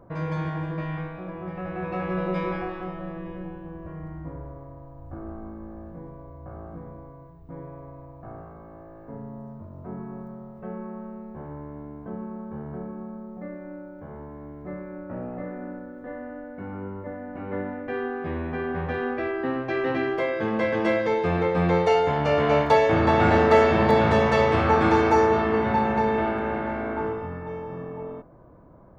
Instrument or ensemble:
solo piano